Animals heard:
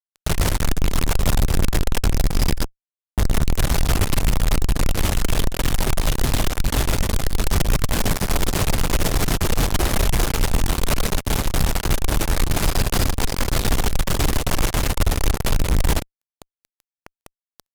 Black-throated Green Warbler, Ovenbird